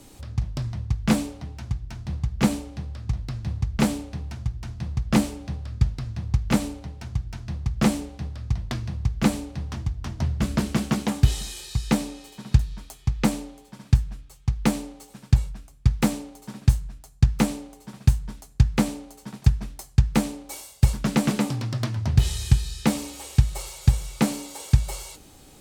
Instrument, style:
drum kit, rock